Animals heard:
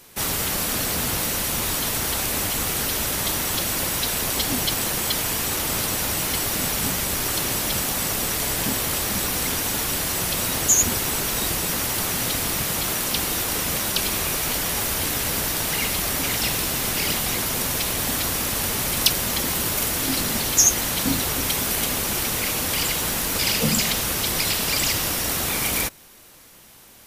Speckle-fronted Weaver